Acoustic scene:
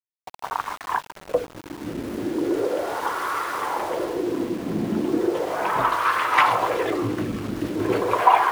kitchen